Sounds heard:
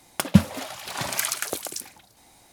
water, splash and splatter, liquid